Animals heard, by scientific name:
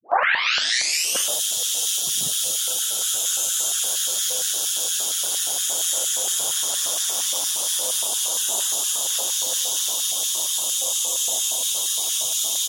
Cicada barbara